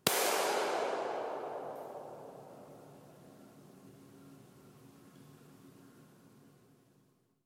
relaxing in the steam room, stumbled across greatness. recorded on iphone.